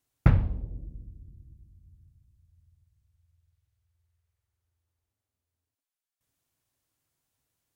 Symphonic Concert Bass Drum Vel32
Ludwig 40'' x 18'' suspended concert bass drum, recorded via overhead mics in multiple velocities.
bass, concert, drum, orchestral, symphonic